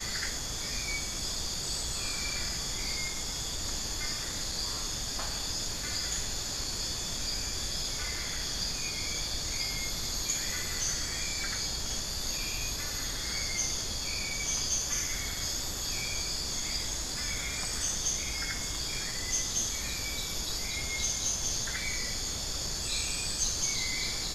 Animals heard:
Amazonian Pygmy-Owl, Hauxwell's Thrush, unidentified bird